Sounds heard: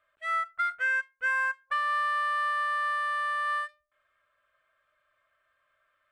harmonica, musical instrument, music